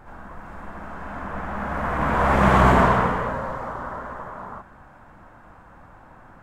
Car pass by high speed 1
Car pass by at high speed